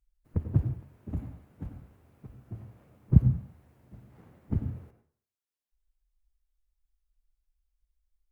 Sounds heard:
walk and footsteps